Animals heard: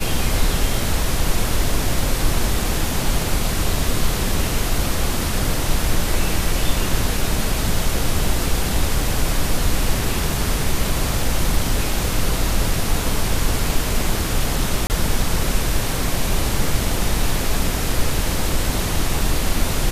Swainson's Thrush